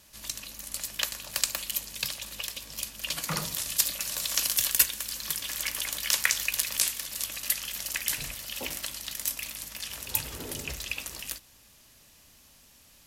Frying an Egg
This morning, Min Min fries an egg. He gets a spoon from the drawer, and flips the egg. The oil is splattering and pops.
eggs, frying, sizzle